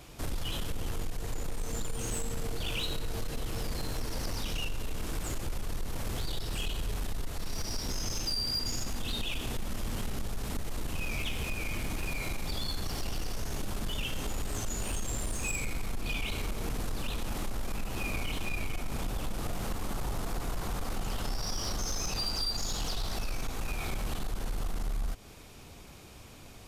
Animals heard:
Black-throated Blue Warbler, Black-throated Green Warbler, Blackburnian Warbler, Ovenbird, Red-eyed Vireo, Scarlet Tanager, Tufted Titmouse